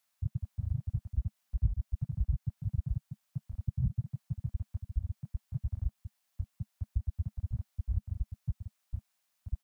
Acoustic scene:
park